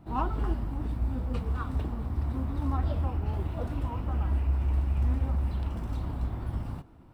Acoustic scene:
park